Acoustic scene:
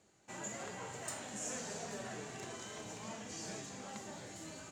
cafe